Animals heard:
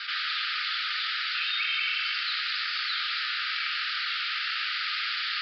Common Yellowthroat, Ovenbird, Wood Thrush